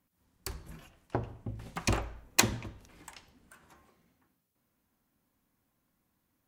Puerta cierra
cerrar, entrar, Puerta